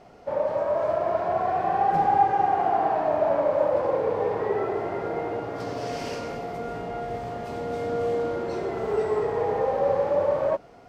Taipei air raid sirens
Standard bi-annual Taipei air raid drill at 2:00 in the afternoon. All citizens are required to get off the streets & stay indoors until the all-clear signal sounds 30 minutes later.
field-recording, raw